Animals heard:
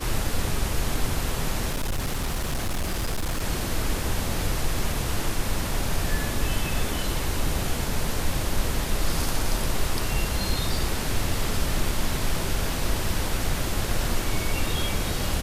Hermit Thrush